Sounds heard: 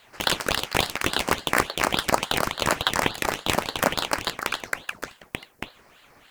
applause, human group actions